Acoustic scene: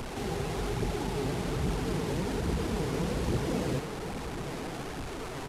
subway